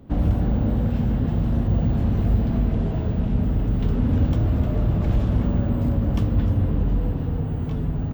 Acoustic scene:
bus